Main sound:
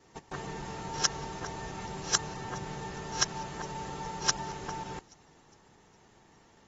valve